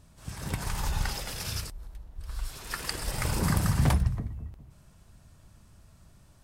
This is a sliding door opening and closing.